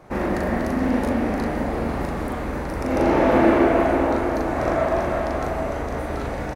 train station france(bordeaux)
A-B recording. Bordeaux (France) train station.
ambience, train-station, sncf